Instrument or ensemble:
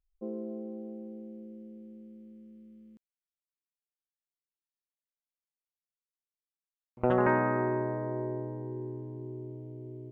electric guitar